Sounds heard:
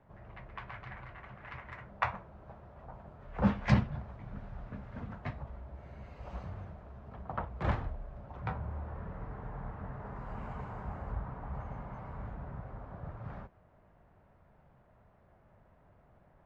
keyboard typing, window open close